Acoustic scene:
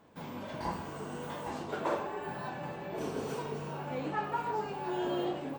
cafe